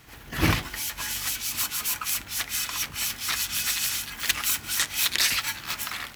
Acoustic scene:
kitchen